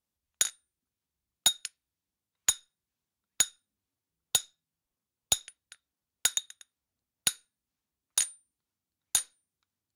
metal hammer clink
Metal hammer striking metal bar making a harsh clinking sound
clink, metallic